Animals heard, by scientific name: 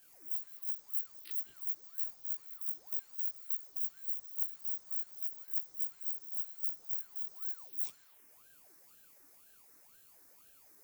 Metrioptera saussuriana